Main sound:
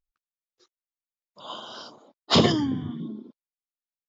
sigh